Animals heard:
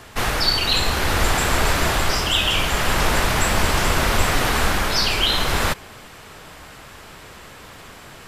Red-eyed Vireo